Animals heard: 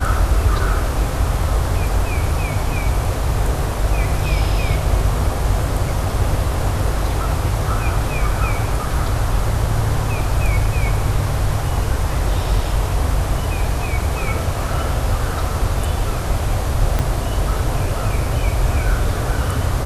American Crow, Red-winged Blackbird, Tufted Titmouse